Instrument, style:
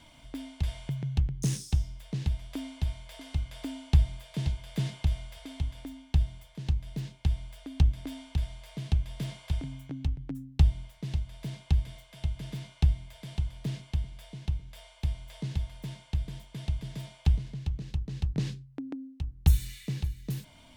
drum kit, afrocuban